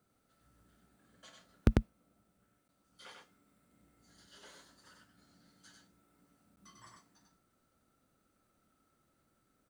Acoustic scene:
kitchen